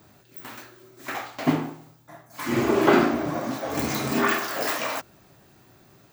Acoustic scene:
restroom